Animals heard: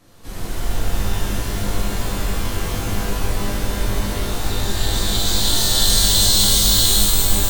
Ovenbird